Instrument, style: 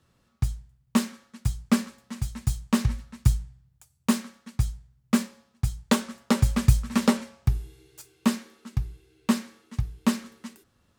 drum kit, funk